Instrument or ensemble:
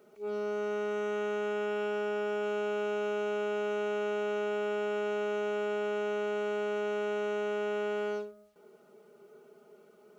alto saxophone